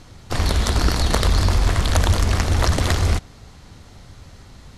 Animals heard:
Common Yellowthroat